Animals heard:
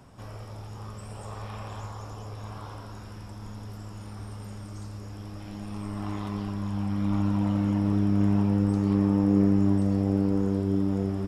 Tufted Titmouse